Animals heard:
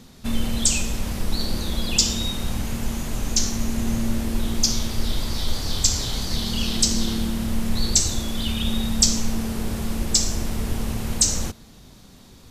Black-and-white Warbler, Eastern Chipmunk, Eastern Wood pewee, Ovenbird, Red-eyed Vireo